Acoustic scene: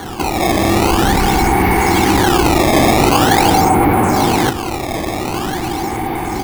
residential area